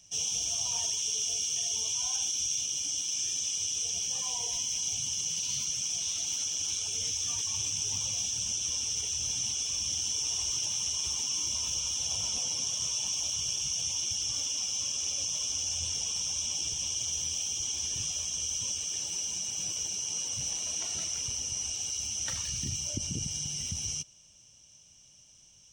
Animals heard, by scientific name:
Cicada barbara